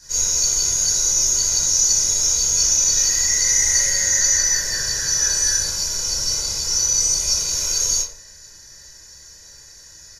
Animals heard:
Buff-throated Woodcreeper, Gray-fronted Dove, Plain-winged Antshrike